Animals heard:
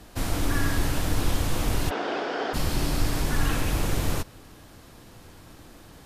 American Crow, Pine Warbler